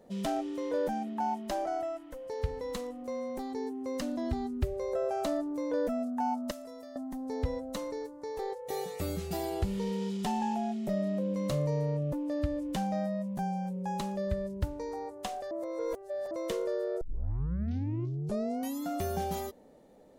This is a 40-second loop for simple games, created in GarageBand.
digital, game, loop